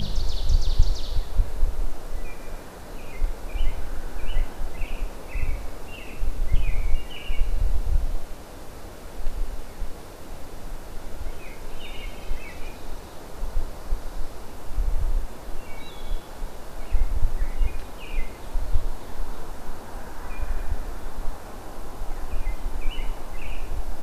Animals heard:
American Robin, Ovenbird, Wood Thrush